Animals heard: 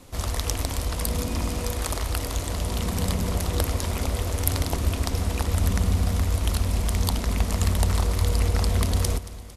Blue Jay